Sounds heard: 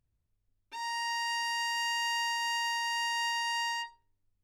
bowed string instrument, musical instrument, music